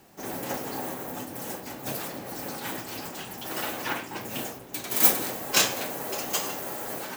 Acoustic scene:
kitchen